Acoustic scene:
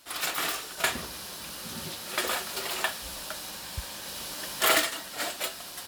kitchen